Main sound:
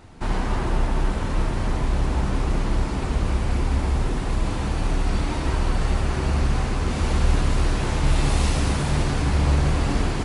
bus